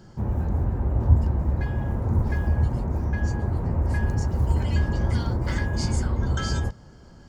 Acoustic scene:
car